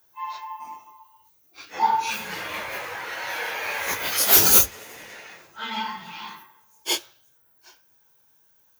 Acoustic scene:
elevator